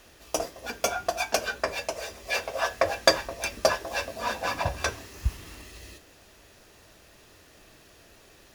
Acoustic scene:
kitchen